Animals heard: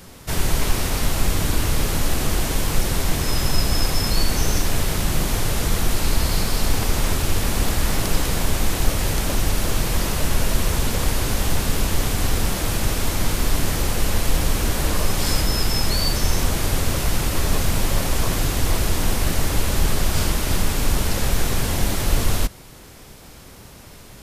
Black-throated Blue Warbler, Black-throated Green Warbler